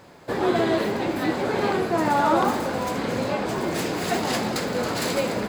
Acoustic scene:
crowded indoor